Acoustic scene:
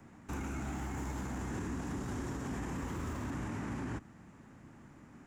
street